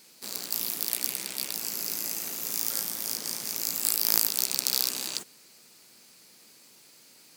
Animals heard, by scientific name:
Stenobothrus rubicundulus